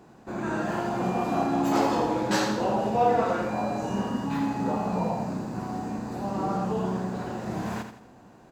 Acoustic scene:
restaurant